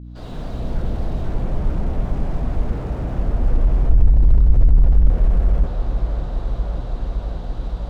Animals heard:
Ovenbird, Red-winged Blackbird